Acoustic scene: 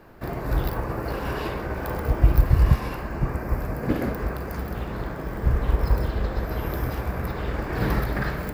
residential area